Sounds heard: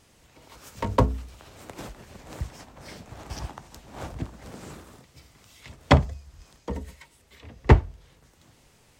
wardrobe drawer open close